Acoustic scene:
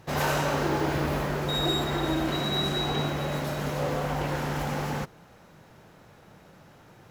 subway station